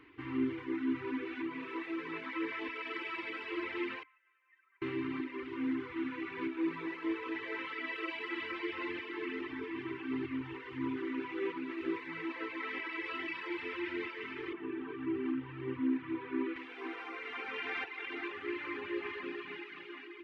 Soft Synth Pad Chord Progression 95 bpm
sequence, flutes, gentle, strings, loop, wind, phase, bass, synth, pad, trance, melody, techno, chords, progression